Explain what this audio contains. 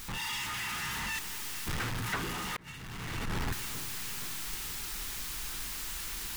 The sound of a metal door being opened.